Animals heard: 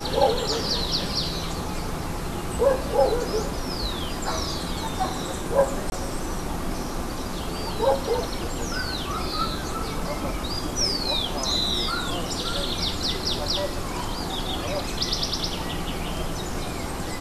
House Wren, Rufous-collared Sparrow